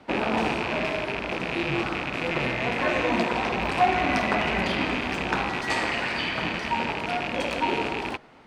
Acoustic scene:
subway station